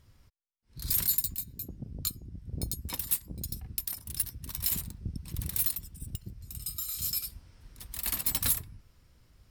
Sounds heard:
cutlery and silverware, domestic sounds and home sounds